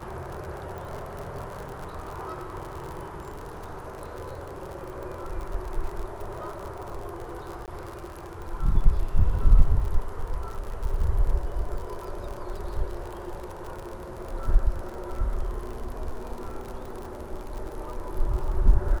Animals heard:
Canada Goose, Red-winged Blackbird, Song Sparrow, Tufted Titmouse